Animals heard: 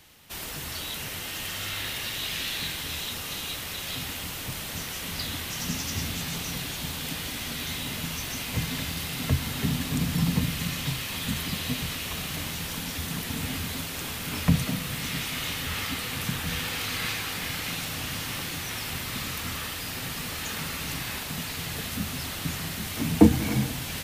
Variable Sunbird